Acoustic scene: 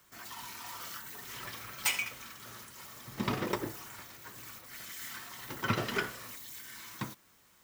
kitchen